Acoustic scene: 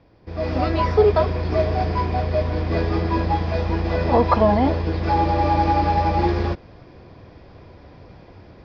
car